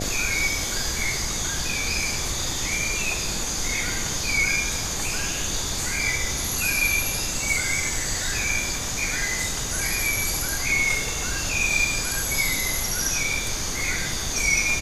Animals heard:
Amazonian Barred-Woodcreeper, Amazonian Motmot, Dull-capped Attila, White-necked Thrush